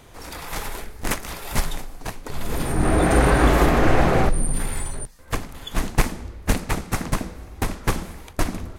SonicPostcard CCSP YerayGerard
Cancladellas, January2013, sondebarcelona, SonicPostcard